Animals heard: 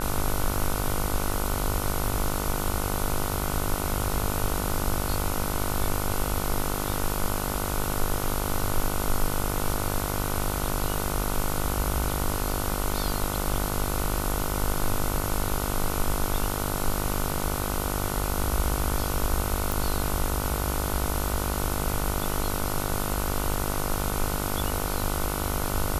Hawaii Amakihi